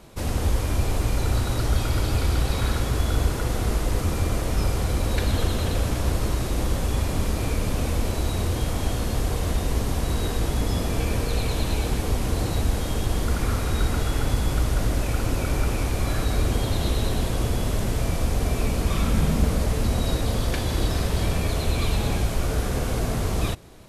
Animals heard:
Black-capped Chickadee, Eastern Towhee, Yellow-bellied Sapsucker